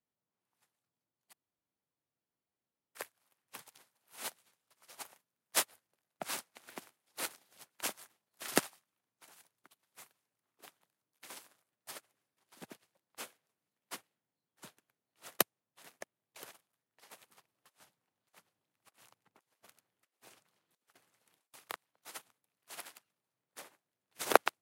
Woodland Walk Through Leaves
Woodland walk through dried leaves across the path
wood, scrunch, walk, leaves, twigs, footsteps